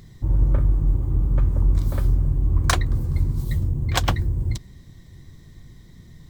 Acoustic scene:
car